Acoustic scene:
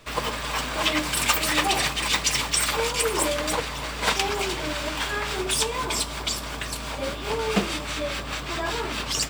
kitchen